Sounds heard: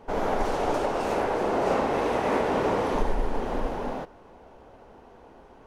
train, rail transport, vehicle